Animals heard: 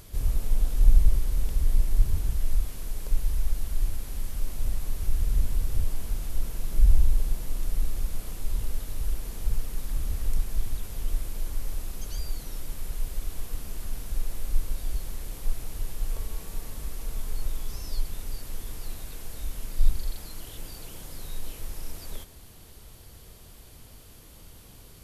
Eurasian Skylark, Hawaii Amakihi